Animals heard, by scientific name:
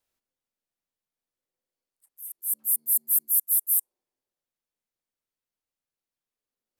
Neocallicrania miegii